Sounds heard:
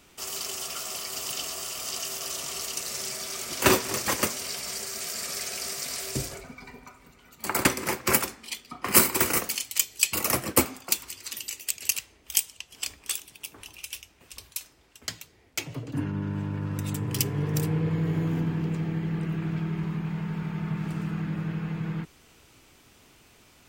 cutlery dishes, microwave, running water